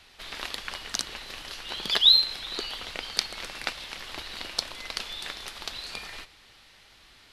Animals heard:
Iiwi